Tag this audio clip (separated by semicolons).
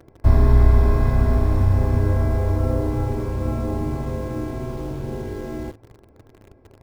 soundscape; cinimatic; dusty; pad; space; multisample